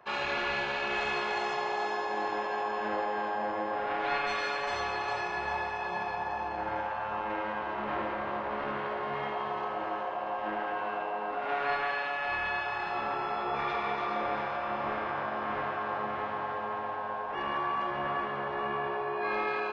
Intro or Melody for a melancholic Track ... In the full Track i planned to play some other Instruments like a bell or sweet Synth Piano ... Same Trackelement like the
Created with Absynth 5 as a combination of Pads and a Pitchbend Effect... Saturated, Compressed and Excited ...